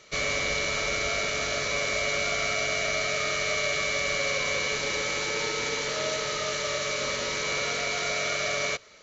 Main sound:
pump